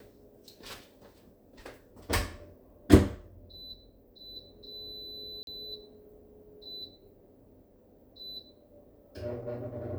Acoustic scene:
kitchen